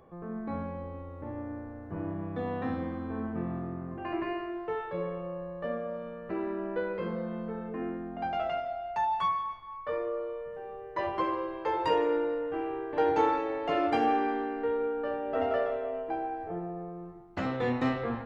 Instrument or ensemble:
solo piano